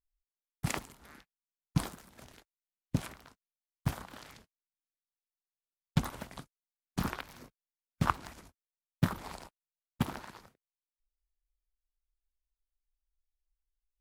Footsteps Boots Gritty Ground (Gravel)
Footsteps (boots) on gritty ground (Gravel): Walk (x5) // Run (x5)
Gear : Tascam DR-05